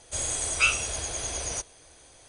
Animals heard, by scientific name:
Boana albomarginata